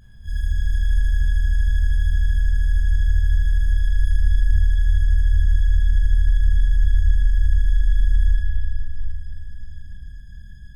Q Saw filter sweep - G#5
This is a saw wave sound from my Q Rack hardware synth with a long filter sweep imposed on it. The sound is on the key in the name of the file. It is part of the "Q multi 003: saw filter sweep" sample pack.